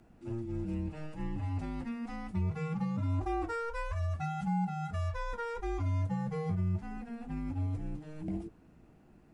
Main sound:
saxophone